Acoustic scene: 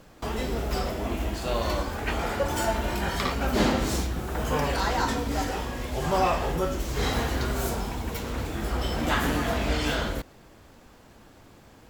restaurant